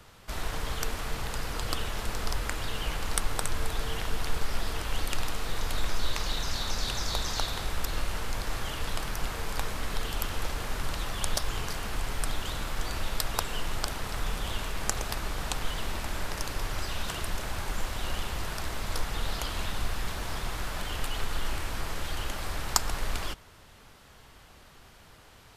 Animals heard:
Ovenbird, Red-eyed Vireo